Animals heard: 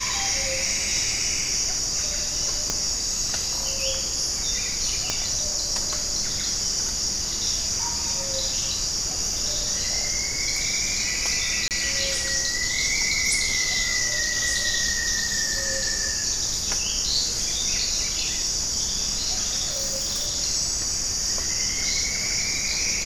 Gray-fronted Dove, Plumbeous Antbird, Plumbeous Pigeon, Rufous-fronted Antthrush, Russet-backed Oropendola, Thrush-like Wren, unidentified bird